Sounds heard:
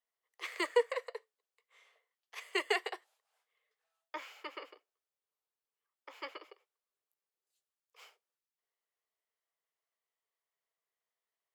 giggle, laughter, human voice